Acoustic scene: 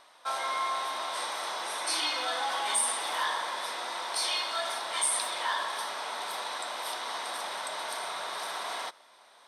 subway